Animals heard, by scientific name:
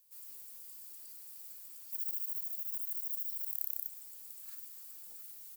Poecilimon jonicus